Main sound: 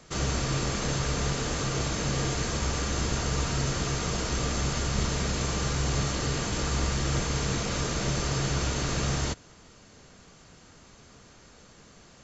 fan